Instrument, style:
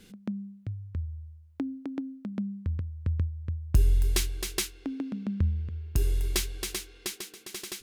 drum kit, rock